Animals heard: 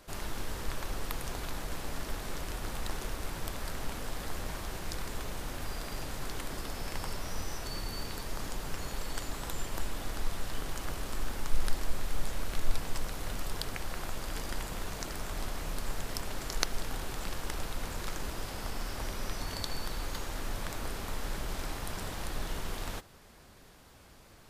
Black-throated Green Warbler, Blackburnian Warbler, Purple Finch